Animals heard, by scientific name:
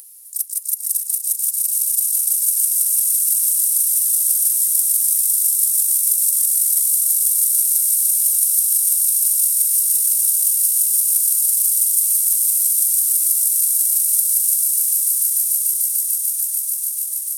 Decticus verrucivorus